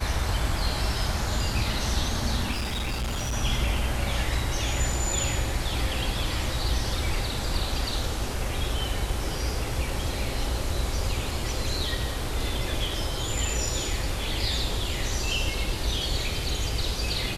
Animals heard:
Cedar Waxwing, Gray Catbird, Northern Cardinal, Ovenbird